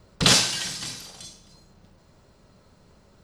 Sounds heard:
shatter, glass